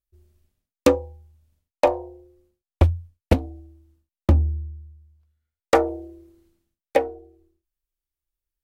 GHANAIAN DRUM 8 HITS
This is a multisample of eight different strikes on a genuine Ghanaian drum. The instrument is similar to a djembe but narrower and made from heavier wood. The drum was a recorded with a Rode NT1 on the top and a Shure SM58 on the bottom. These sources were then phase-matched in Cool Edit Pro.